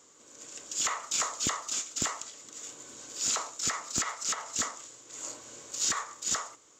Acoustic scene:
kitchen